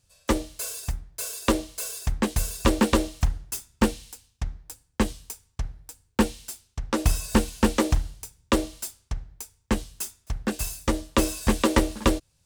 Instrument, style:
drum kit, rock